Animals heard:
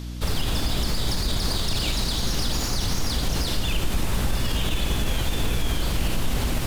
Blue Jay, Ovenbird, Red-eyed Vireo